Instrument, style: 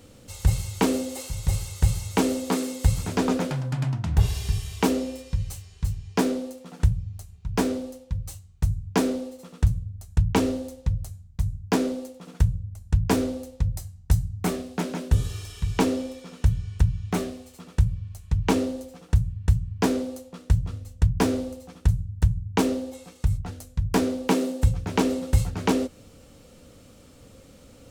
drum kit, rock